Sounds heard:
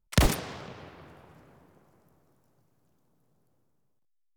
explosion